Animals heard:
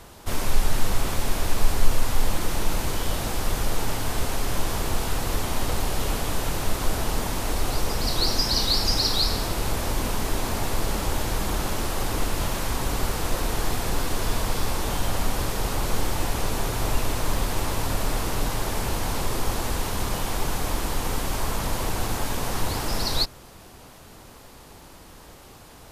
Common Yellowthroat